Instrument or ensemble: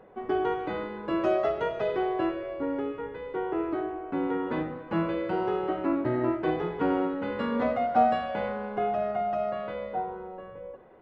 solo piano